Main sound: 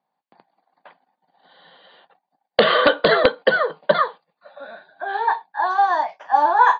cough